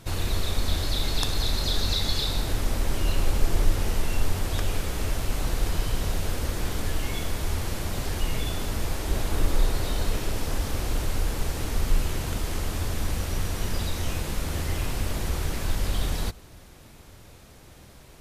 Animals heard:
Black-throated Green Warbler, Ovenbird, Red-eyed Vireo